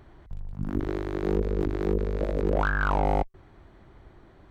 sherman cable57
I did some jamming with my Sherman Filterbank 2 an a loose cable, witch i touched. It gave a very special bass sound, sometimes sweeps, percussive and very strange plops an plucks...
dc, electro, sherman, filter, phat, touch, cable, current, analog, analouge, noise, ac, fat, filterbank